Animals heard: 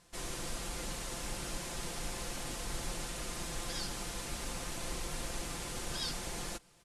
Hawaii Amakihi